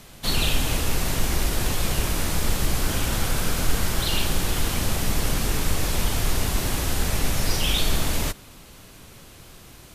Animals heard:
Red-eyed Vireo